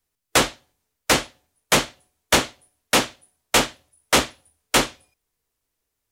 GUNRif M1 GARAND GUNSHOT MP
Field recording of an M1 Garand being shot in a small room. This sound was recorded at On Target in Kalamazoo, MI.